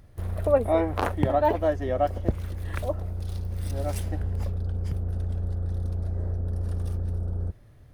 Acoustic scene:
car